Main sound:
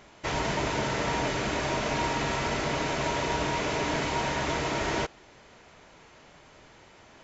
fan